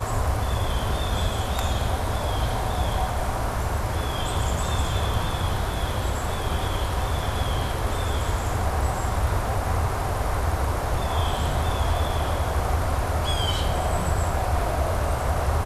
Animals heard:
Black-capped Chickadee, Blue Jay